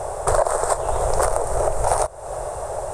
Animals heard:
Red-eyed Vireo